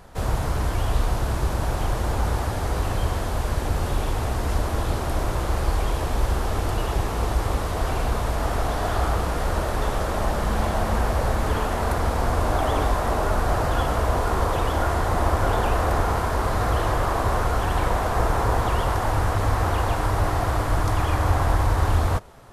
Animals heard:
American Crow, Red-eyed Vireo